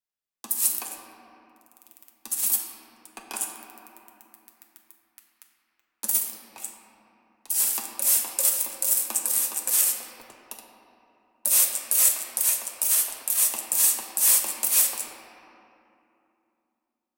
sprayer watering plant
water sprayer sound effect
"Instrument" - cheap sprayer
recorded ... by phone :P (xiaomi A2 litle)
Edited in Audacity.
watering, splash, water, sprayer